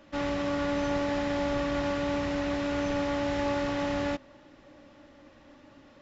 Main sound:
fan